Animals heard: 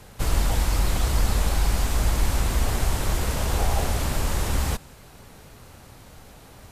Common Yellowthroat